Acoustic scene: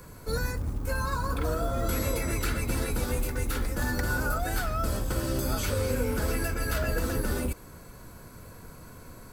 car